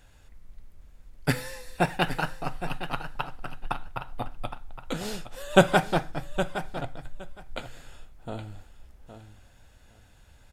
Laughter, casual (or fake)
Recording of a casual (or fake, depending on who you ask) laugh.
voice, male